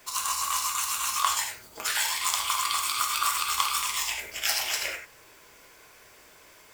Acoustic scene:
restroom